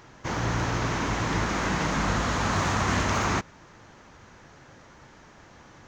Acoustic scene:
street